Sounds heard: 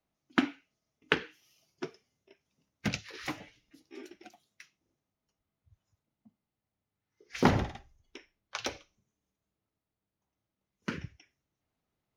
footsteps, window open close